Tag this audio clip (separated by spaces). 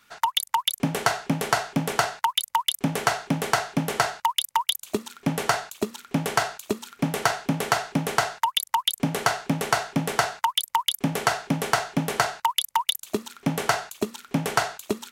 percussion loop water rain drop bubble drum